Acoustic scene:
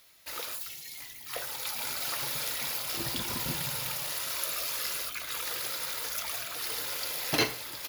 kitchen